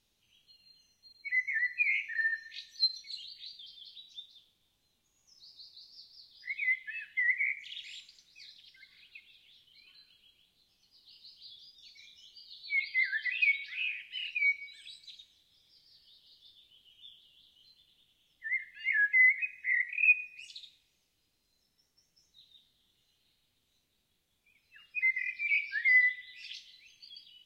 Blackbird in forest
Recorded in southern Sweden in the forest by a Zoom H2.
birds, birdsong, forest, Blackbird